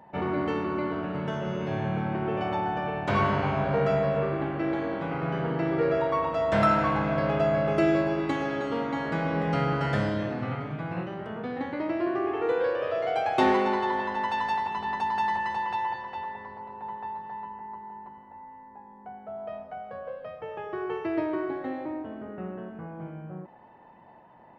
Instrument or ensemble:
solo piano